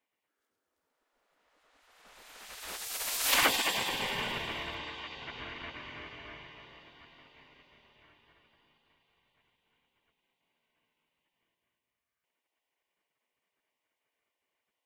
Trailer hit 8
Industrial Sounds M/S Recording --> The recorded audio is processed in logic by using different FX like (reverse/reverb/delay/all kinds of phasing stuff)
Enjoy!
sound, hits, effect, garage, design, film, boom, fx, effects, woosh, cinema